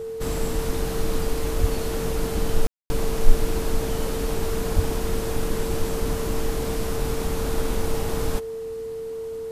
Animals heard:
Golden-crowned Kinglet, Winter Wren